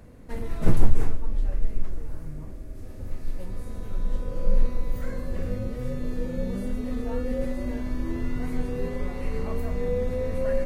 On board the U6 travelling towards Tegel. The usual sounds, recorded with the build in microphones of an R-09HR recorder.